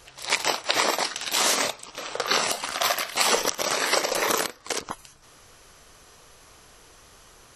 bottle of coins
Shaking a water bottle filled
to the brim with coins.